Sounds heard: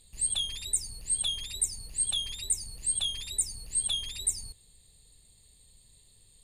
bird, wild animals, animal